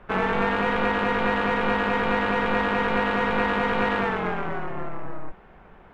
loopable usermade engine
this thing is available to loop as well if you know how to make audio looped
any perpose is useable whatsoever..
created and uh remixed by me
ableton, loop, pitched